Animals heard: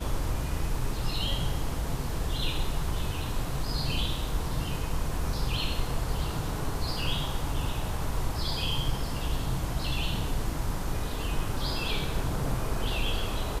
Red-breasted Nuthatch, Red-eyed Vireo